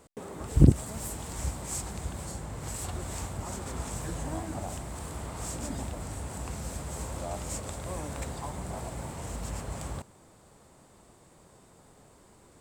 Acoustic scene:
residential area